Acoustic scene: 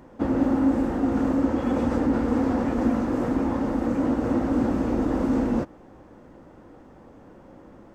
subway